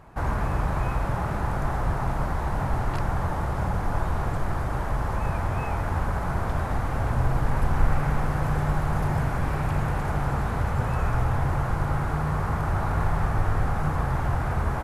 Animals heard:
Tufted Titmouse